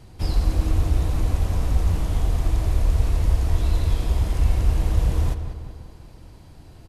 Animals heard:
Gray Catbird, Veery